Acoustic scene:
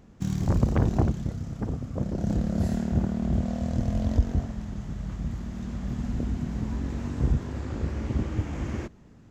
street